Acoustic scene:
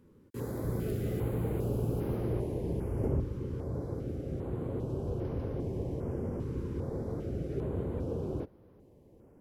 subway